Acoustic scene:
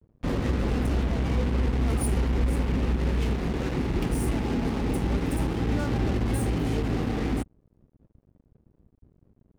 subway